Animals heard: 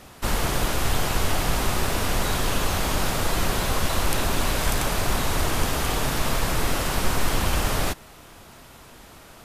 Ovenbird